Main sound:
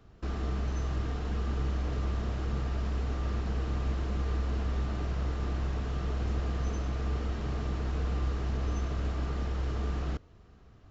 fan